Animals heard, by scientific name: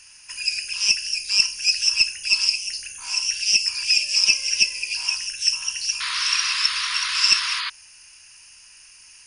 Dendropsophus minutus, Dendropsophus nanus, Leptodactylus podicipinus, Physalaemus albonotatus, Scinax fuscovarius